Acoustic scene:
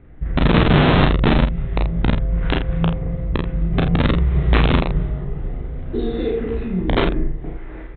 elevator